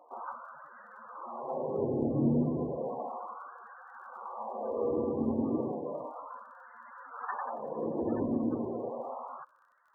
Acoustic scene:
bus